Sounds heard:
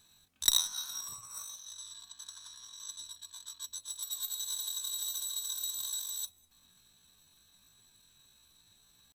coin (dropping), domestic sounds and home sounds